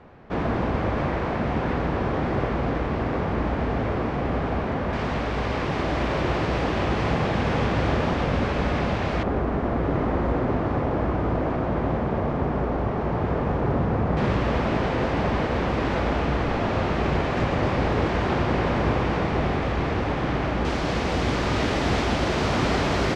waves beach medium5 from balcony or heavy tropical storm
waves beach medium from balcony or heavy tropical storm
medium, storm, tropical, balcony, beach, waves